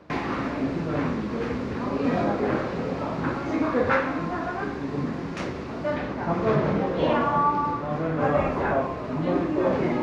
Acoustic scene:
crowded indoor